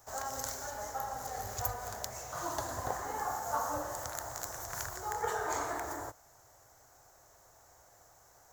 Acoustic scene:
crowded indoor